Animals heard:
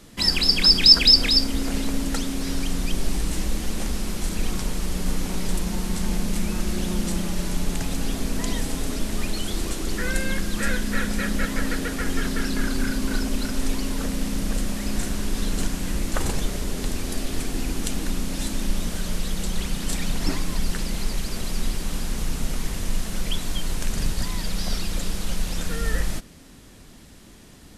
Chinese Hwamei, Erckel's Francolin, Hawaii Amakihi